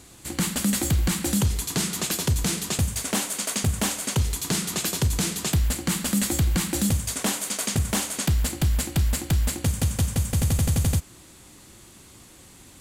Yewbic Loop 175 BPM 8 BARS
bpm, kick, glitch, house, snare, dubstep